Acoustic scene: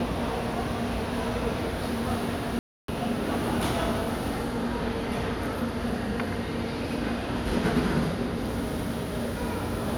crowded indoor